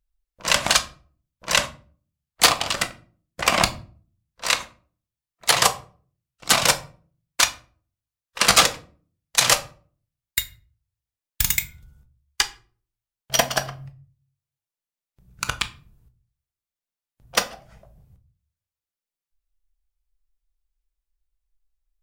Various buttons, switches and levers. I recorded just about everything I could find in my apartment.